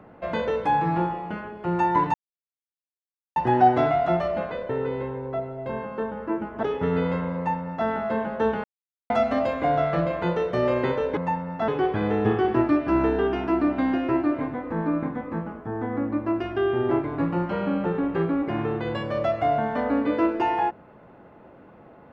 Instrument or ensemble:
solo piano